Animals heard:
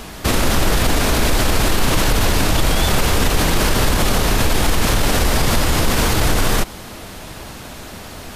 Yellow-bellied Flycatcher